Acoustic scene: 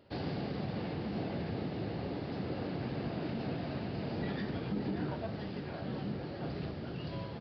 subway